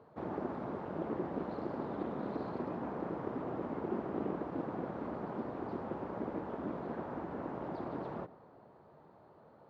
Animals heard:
American Goldfinch, Common Yellowthroat, Eastern Wood-Pewee